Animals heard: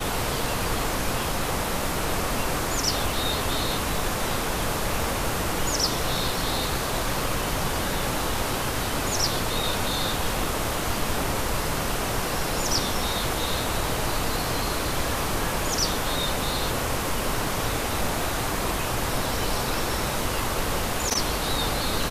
Mountain Chickadee, Yellow-rumped Warbler